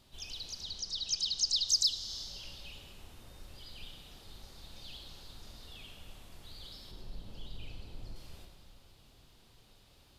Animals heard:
Black-capped Chickadee, Ovenbird, Red-eyed Vireo